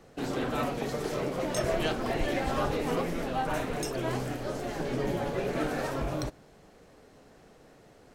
Crowded Bar - Ambient Loop
An ambient loop I created. Will loop seamlessly.
Ambience, Bar, Busy, Crowd, Drinks, Glasses, Large, Noisy, People, Restaurant